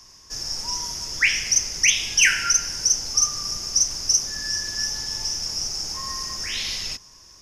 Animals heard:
Black-faced Antthrush, Screaming Piha